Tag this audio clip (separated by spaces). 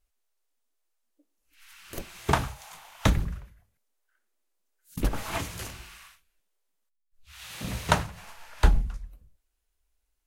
thud wood